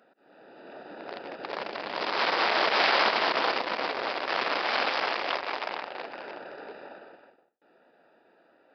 Ocean wave hitting the beach.